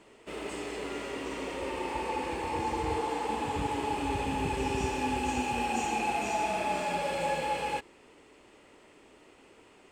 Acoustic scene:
subway station